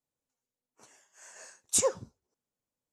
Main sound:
sneeze